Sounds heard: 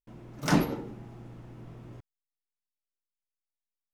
microwave oven, domestic sounds and home sounds